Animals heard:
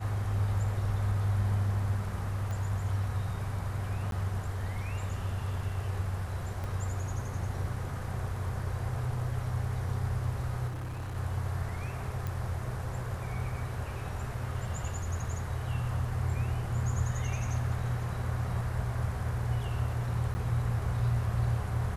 Black-capped Chickadee, Northern Cardinal